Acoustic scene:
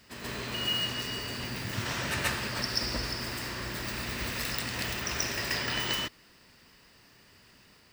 subway station